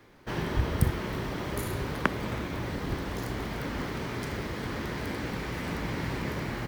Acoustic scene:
residential area